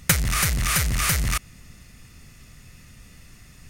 xKicks - Earpiercer
Do you LOVE Hard Dance like Gabber and Hardstyle? Do you LOVE to hear a great sounding kick that will make you cry its so good?
Watch out for This kick and Several others in the xKicks 1 Teaser in the Official Release Pack.
xKicks 1 contains 250 Original and Unique Hard Dance kicks each imported into Propellerheads Reason 6.5 and tweak out using Scream 4 and Pulveriser